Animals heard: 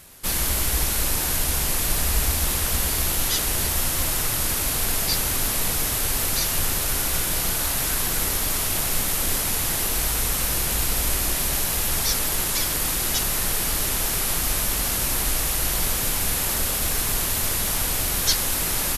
Hawaii Amakihi